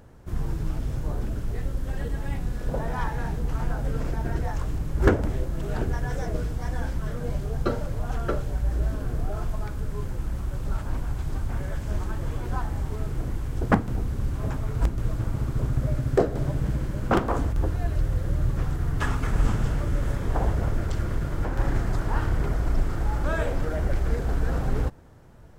20070616 040101 jakarta sunda kepala haven
Kepla harbour in Jakarta, Indonesian people loading 50 kg cement bags onto a boat. Java, Indonesia.
- Recorded with iPod with iTalk internal mic.
field-recording, harbour